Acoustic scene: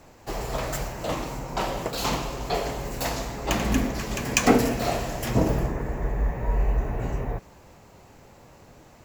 elevator